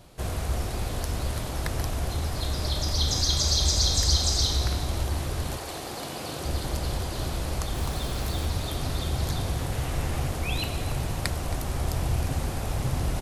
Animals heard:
Great Crested Flycatcher, Ovenbird